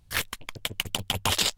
A voice sound effect useful for smaller, mostly evil, creatures in all kind of games.